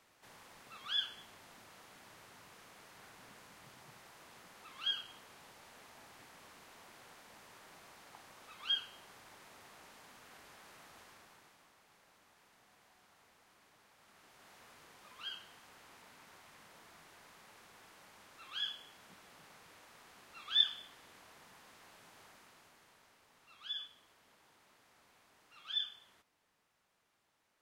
Tawny Owls 4
A stereo field-recording of female Tawny Owls (Strix aluco) screeching, a male joins in briefly at 46s. Recorded on a breezy night, the male was to the right of the mics when I set up the equipment . Rode NT-4+Dead Kitten > FEL battery pre-amp > Zoom H2 line in.
bird, birds, field-recording, hoot, hooting, owl, owls, screech, stereo, strix-aluco, tawny-owl, xy